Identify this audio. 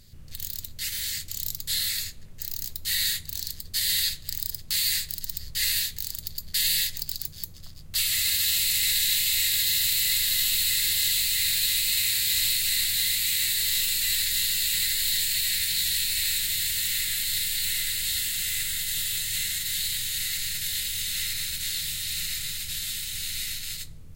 windup angel
an angel that flaps it's wings when wound up... quite lofi recording as there's no way to make a recording in my house without hearing the cooling fans outside. recorded with binaurals.
angel, flap, flickr, windup, wings